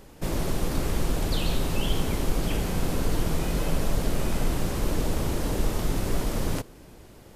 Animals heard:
Blue-headed Vireo, Red-breasted Nuthatch